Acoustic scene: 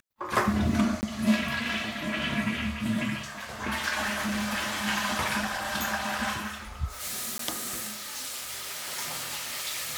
restroom